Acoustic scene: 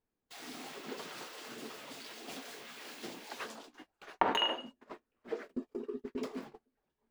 kitchen